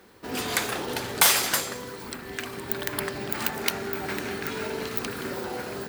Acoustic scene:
crowded indoor